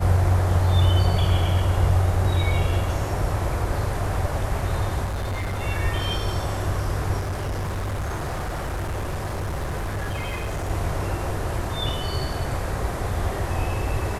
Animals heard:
Wood Thrush, unidentified bird